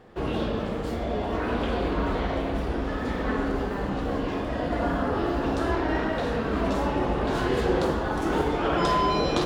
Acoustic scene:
crowded indoor